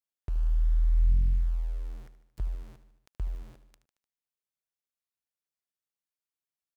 Making weird sounds on a modular synthesizer.